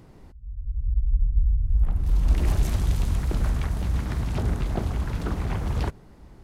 The sound of an earthquake cracking open the soil.
Further samples of stones, wooden bricks, etc. recorded via Rode NT2A -> Focusrite Saffire Liquid 56.
Processed and mixed in Ableton Live 9.